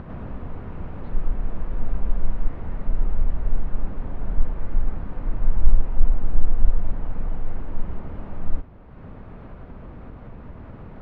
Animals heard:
Gray-crowned Rosy-Finch